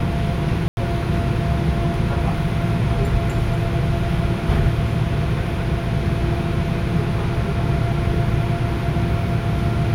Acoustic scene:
subway